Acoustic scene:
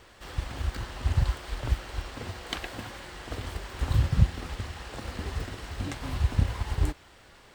park